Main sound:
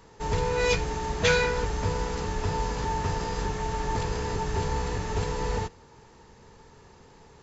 slide rail